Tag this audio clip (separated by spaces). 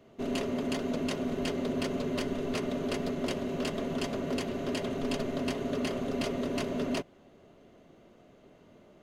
printer copier fax electronic machine computer